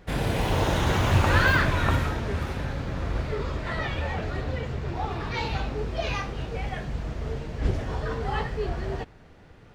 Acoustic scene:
residential area